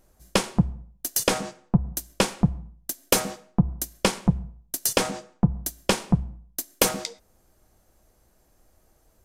loop de bateria
bateria, de, loop